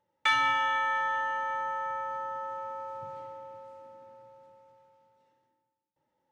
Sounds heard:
percussion, musical instrument, music